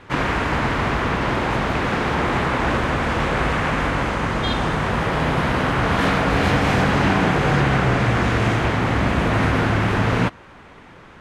traffic skyline light haze +birds and manhole cover port Marseille, France MS
France, haze, light, Marseille, skyline, traffic